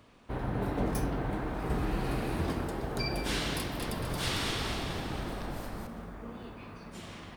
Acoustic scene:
elevator